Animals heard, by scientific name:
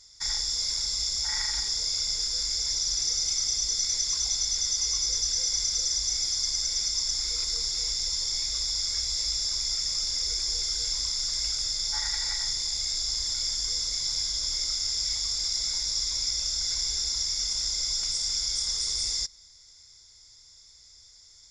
Boana albopunctata